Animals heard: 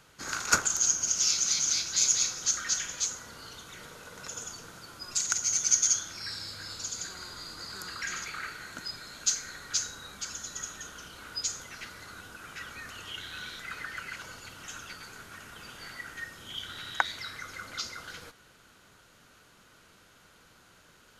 Apapane, Omao, Red-billed Leiothrix, Warbling White-eye